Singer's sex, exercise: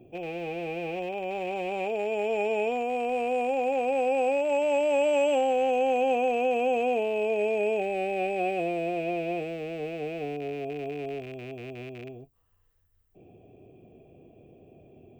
male, scales